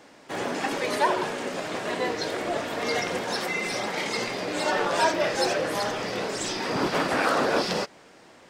A walk through the streets of Toronto's Kensington Market, on 1 May 2012. Recorded with a H4N and Sennheiser MKE400 stereo condenser microphone.